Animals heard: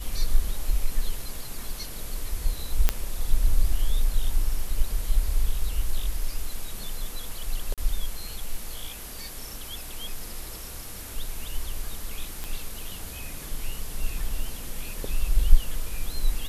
Eurasian Skylark, Hawaii Amakihi, Red-billed Leiothrix